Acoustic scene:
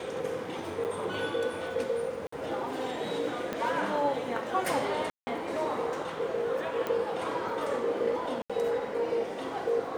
subway station